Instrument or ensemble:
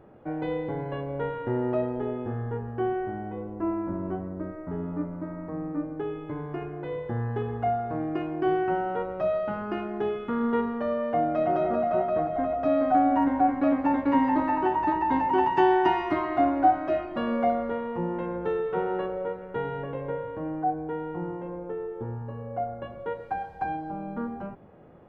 solo piano